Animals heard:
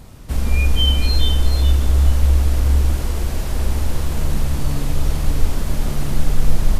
Hermit Thrush